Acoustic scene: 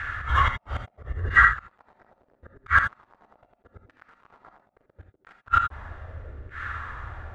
restroom